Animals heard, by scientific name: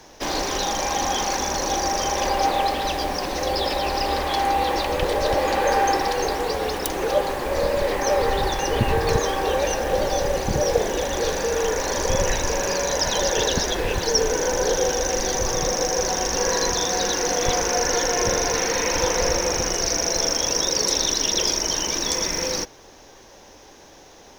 Tettigonia viridissima